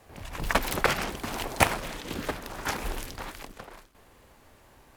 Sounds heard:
run